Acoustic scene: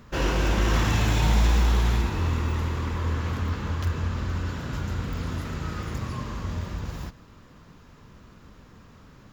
street